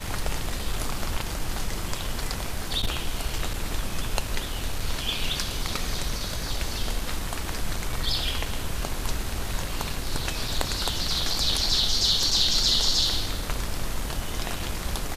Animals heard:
Ovenbird, Red-eyed Vireo, Wood Thrush